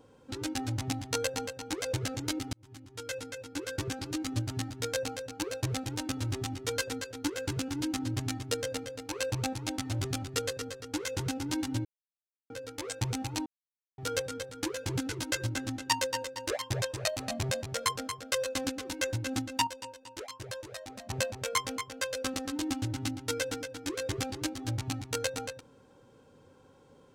Someone Outside - Loop
A loop made in Native Instruments Kontakt. The library used is called Arpology by Sample Logic. BPM is 130 and I think the key is C.